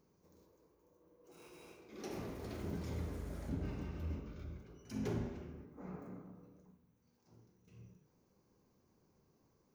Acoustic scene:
elevator